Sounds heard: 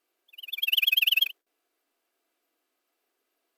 chirp and tweet, bird vocalization and bird call and bird song, bird, wild animals, animal